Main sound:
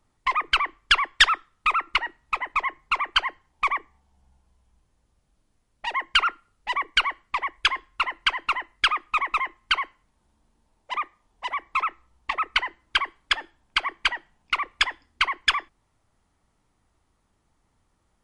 bird chirp